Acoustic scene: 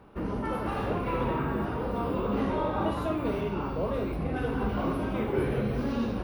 crowded indoor